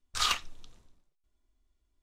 14/18 Apple related eating noises. Recorded in my studio with a matched pair of Rode NT5's in the XY configuration.